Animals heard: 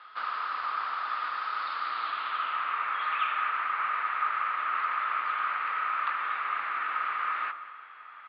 Red-eyed Vireo